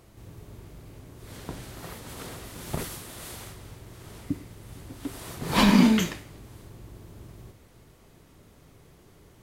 Silk dress flopping down into chair
More exasperated sitting down in a chair in a silk dress.
shudder, moving, movement, dress, silk, chair